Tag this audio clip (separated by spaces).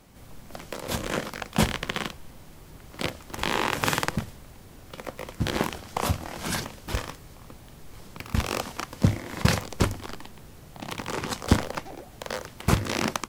footstep step steps walk walking